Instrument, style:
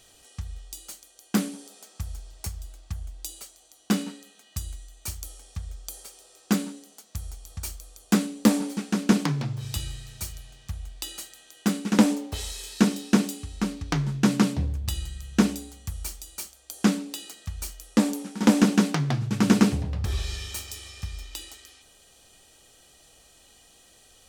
drum kit, rock